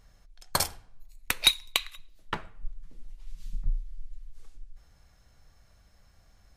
Coffee Moka
coffee-machine, home, machine, nespresso